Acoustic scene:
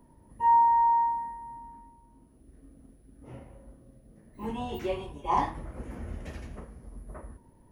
elevator